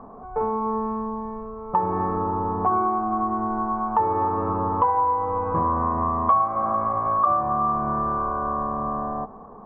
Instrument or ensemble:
solo piano